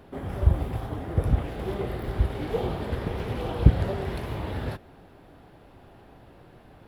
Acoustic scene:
residential area